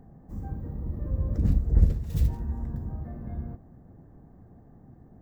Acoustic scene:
car